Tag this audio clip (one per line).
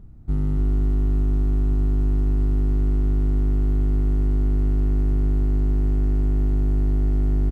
Unit
Alveolus
Rheology
Circuit
Shelf
Signal
Engine
Dual
Battery
Model
Energy
R-Type
Cell
Jitter
Light
Flexfuel
Efficiency
UTV
Path
Electric
ATV
Pulse